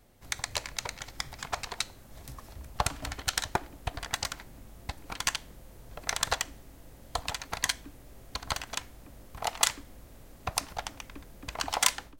Sounds of pressing buttons on a plastic stationary telephone. Zoom H2 recording, close distance, windshield, low gain.